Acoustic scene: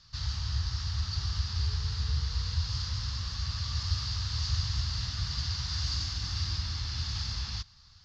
subway station